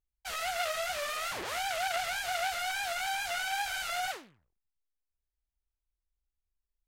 Just the output from an analog box circuit I played with for only half an hour or so to try to get the overall feeling of how it sounds when the dentist is drilling into your head. Wavering is overdone, etc., but it was just an experiment. NOT A REAL RECORDING. Why? Well, it was based on a discussion on the forum where no one seemed to be suggesting anything that filled the void.